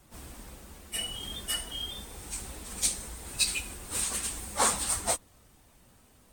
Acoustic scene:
kitchen